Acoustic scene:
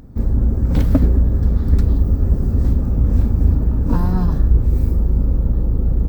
car